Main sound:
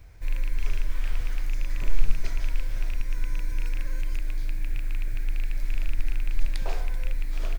mosquito